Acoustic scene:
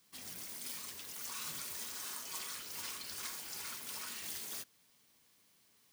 kitchen